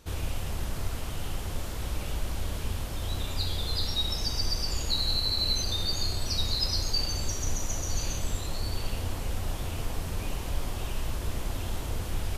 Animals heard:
Eastern Wood pewee, Red-eyed Vireo, Winter Wren